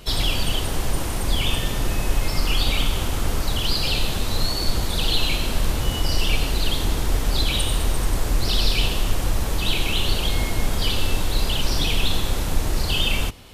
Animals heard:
Eastern Wood pewee, Hermit Thrush, Red-eyed Vireo, Unknown